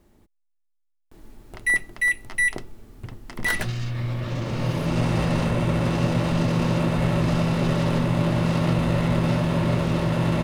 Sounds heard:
microwave oven, domestic sounds and home sounds